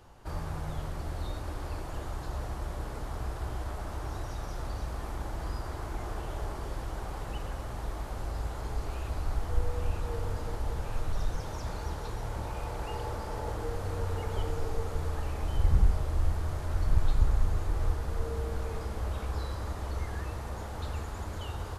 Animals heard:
Gray Catbird, Yellow Warbler